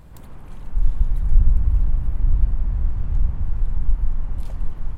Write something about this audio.
Water Lapping Dock
Elaine, Field-Recording, Koontz, Park, Point, University